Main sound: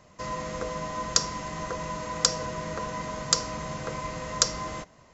valve